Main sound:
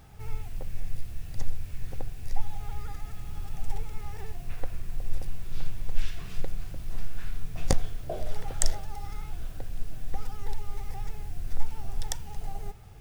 mosquito